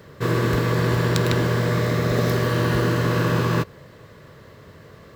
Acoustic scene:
kitchen